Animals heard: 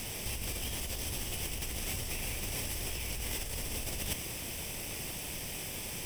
Cassin's Vireo, Orange-crowned Warbler